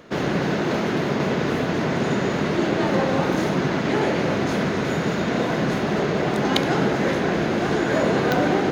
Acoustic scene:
subway station